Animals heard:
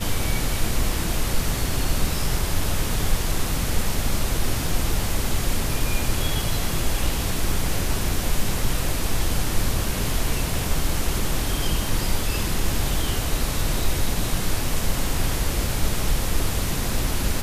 American Robin, Black-capped Chickadee, Black-throated Green Warbler, Hermit Thrush